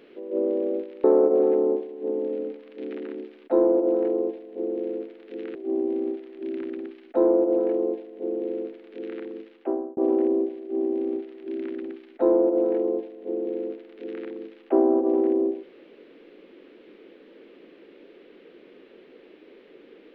Lofi Vinyl E-Piano Loop 95 BPM
Epiano, lo-fi, pack, sample